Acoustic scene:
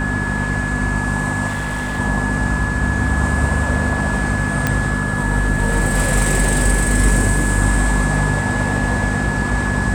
street